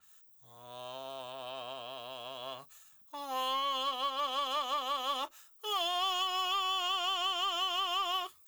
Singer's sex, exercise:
male, long tones